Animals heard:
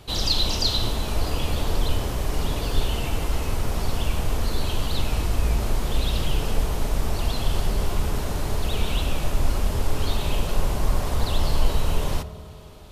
Ovenbird, Red-eyed Vireo